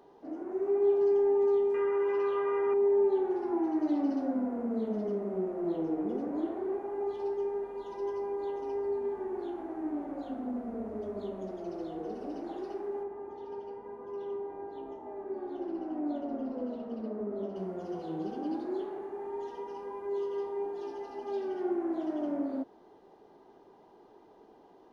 An air raid siren test in Israel . Some birds got really excited ! Recorded with AT822 mic , FR2LE recorder , and edited with Protools LE .